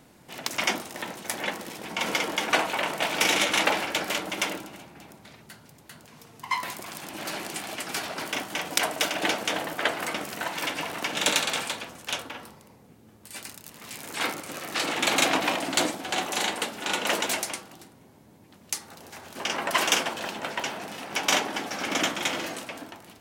Shopping Cart 1
Sounds of a grocery cart wheeling on concrete.
cart, grocery, shopping, squeaking, wheels